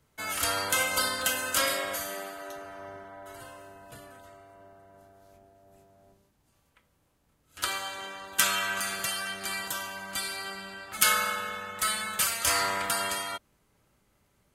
Taishōgoto? Taisho koto? Nardan harp? Keyboard-koto? Typewriter-koto? Nagoya Harp? Banjo-keyboard? Bul-bul-tarang? Indian banjo? Japan Banjo? Benju? Akkordolia? Kottafoshi? Medolin?
The father of a Japanese friend of mine bought this instrument for cheap in a local thrift shop. I didn't know of its existence. I believe it's supposed to be a keyboard version of the strummed (plectrum) Japanese koto. For some reason it felt more indian than Japanese to me, or middle eastern, probably because of the drone-string.
Zoom H2n MS-stereo recording.